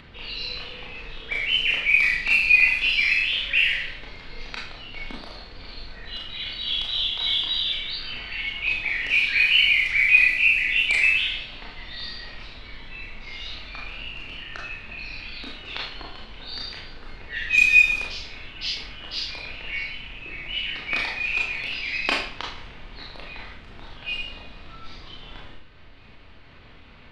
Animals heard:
Hawaii Amakihi, Iiwi, Red-billed Leiothrix